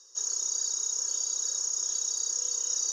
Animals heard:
Amazonian Trogon, Gray-fronted Dove, Plumbeous Antbird